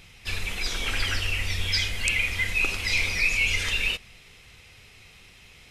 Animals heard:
Apapane, Omao, Red-billed Leiothrix